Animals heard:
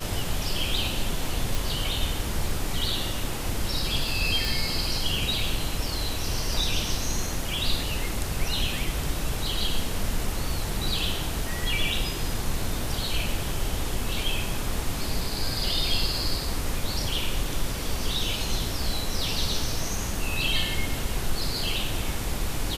Black-throated Blue Warbler, Chestnut-sided Warbler, Eastern Wood pewee, Pine Warbler, Red-eyed Vireo, Rose-breasted Grosbeak, Wood Thrush